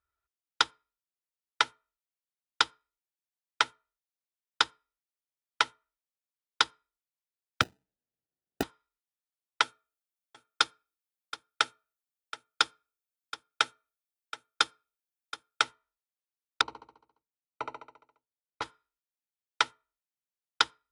Wittner 60 BPM
Wooden Wittner metronome at 60 BPM, approx 1 minute duration.
60-bpm, clock, minutes, seconds, tick-tock, time, wittner-metronome